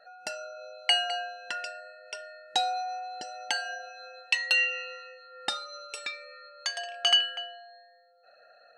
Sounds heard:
chime, bell